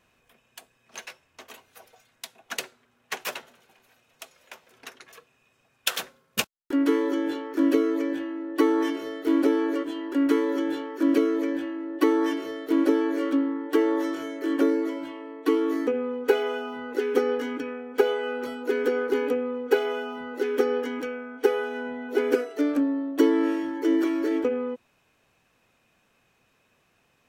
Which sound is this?
Sketch of a Seafaring Influenced Mandolin. I'll help promote if you send a link.
cape, chanty, coastal, cod, folk, mandolin, sea, shanty, sketch, whaling